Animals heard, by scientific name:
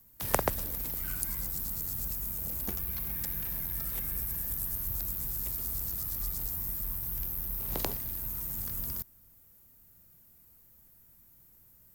Roeseliana roeselii